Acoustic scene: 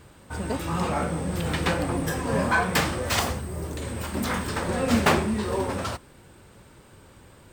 restaurant